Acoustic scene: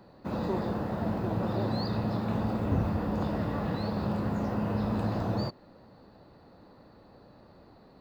street